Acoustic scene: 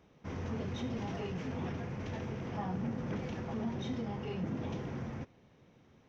bus